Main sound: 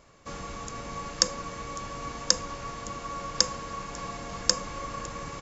valve